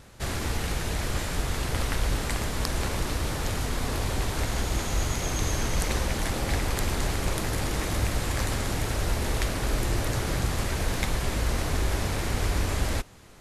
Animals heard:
Downy Woodpecker